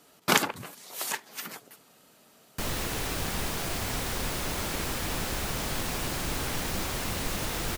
Grabbing a bundle of papers out of someone's hands
bundle, grab, grabbing, page, pages, paper, papers, snatch, snatching